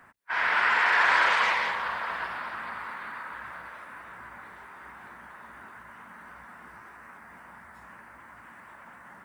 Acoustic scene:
street